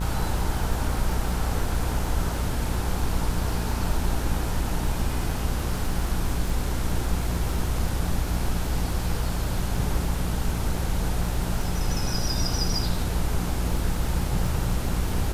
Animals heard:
Hermit Thrush, Yellow-rumped Warbler